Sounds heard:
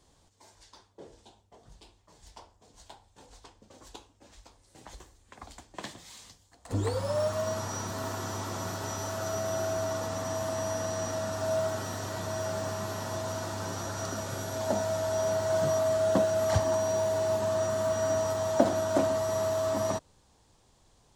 footsteps, vacuum cleaner